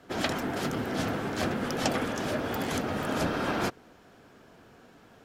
Auto Rickshaw - Engine Cabinet (Back) Sounds
Bajaj Auto Rickshaw, Recorded on Tascam DR-100mk2, recorded by FVC students as a part of NID Sound Design workshop.
Auto, Autorickshaw, India, Ric, Richshaw, Rick, Tuk